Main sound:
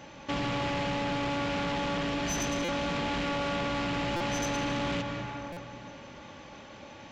fan